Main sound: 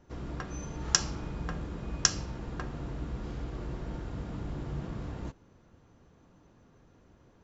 valve